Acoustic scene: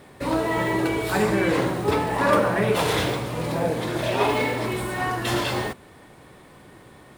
cafe